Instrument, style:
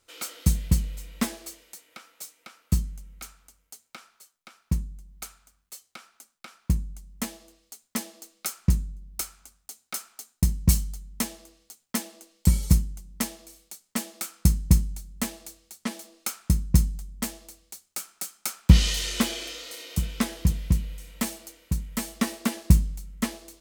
drum kit, rock